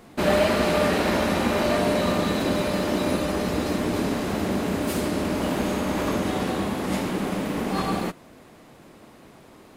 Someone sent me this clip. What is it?
Recording of a Renfe train arriving, loading passengers and leaving the Arc De Triomf station in Barcelona, Spain. Recorded with a zoom H4n. PA annoucements in Catalan at the end of the clip. some small footsteps inside the train station. Recorded on a Sunday morning.